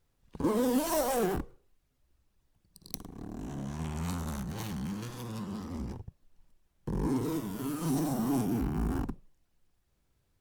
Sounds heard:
zipper (clothing), domestic sounds and home sounds